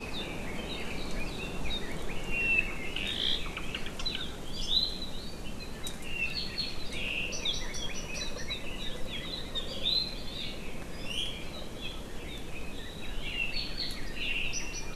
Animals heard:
Apapane